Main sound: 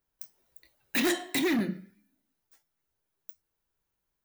cough